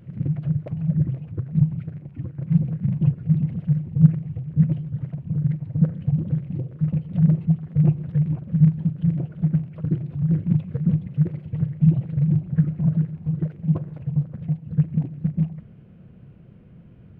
Layer 2 of being poisoned. Sound made for a cancelled student game.
Bubbles, Poison, Videogame